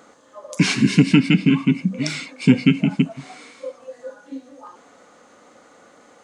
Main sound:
laughter